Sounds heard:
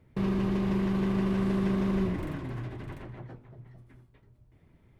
engine